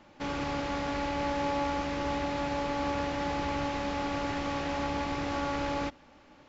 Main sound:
fan